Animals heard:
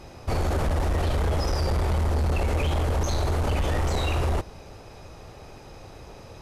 Gray Catbird